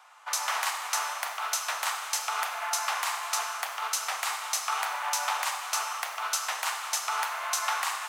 Monster beats - EDM music .
100 bpm.
Synths: Ableton live,Sileth1,Massive